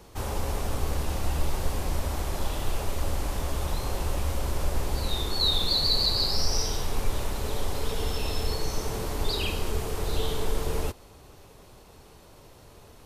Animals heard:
Black-throated Blue Warbler, Black-throated Green Warbler, Eastern Wood pewee, Red-eyed Vireo